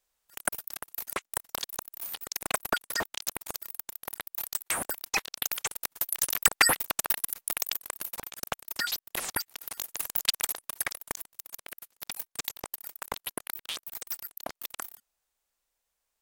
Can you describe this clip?
Cybernetic insects get hurt by the stylus of a record player from outer space. Sample generated via computer synthesis.